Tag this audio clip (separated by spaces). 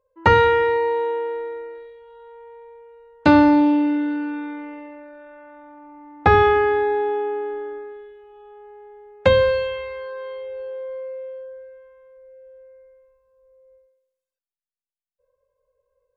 aural sixth pentacle symmetry